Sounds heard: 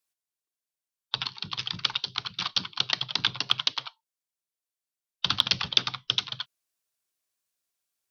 typing, domestic sounds and home sounds